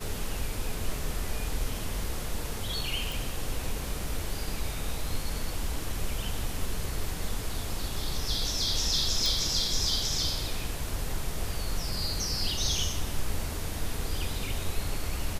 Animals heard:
Black-throated Blue Warbler, Eastern Wood pewee, Ovenbird, Red-eyed Vireo